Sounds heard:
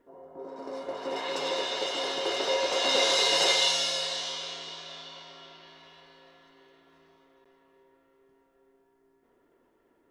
crash cymbal, cymbal, percussion, musical instrument, music